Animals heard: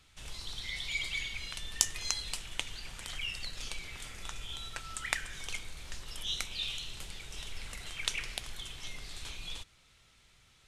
Apapane, Iiwi, Japanese Bush Warbler, Omao